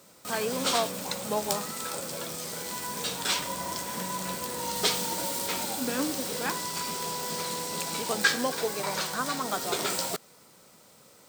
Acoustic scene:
restaurant